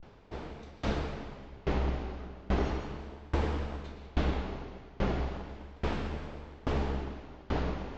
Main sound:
fan